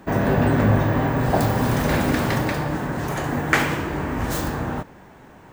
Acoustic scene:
elevator